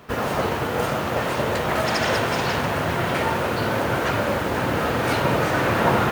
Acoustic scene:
residential area